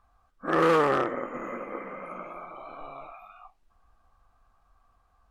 female growl1
Zombie-like, drawn out roar by a female. Recorded and performed by myself.